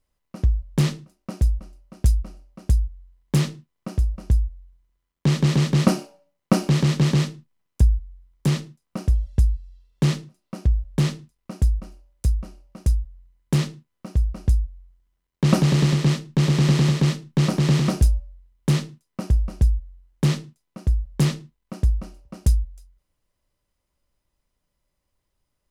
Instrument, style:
drum kit, hiphop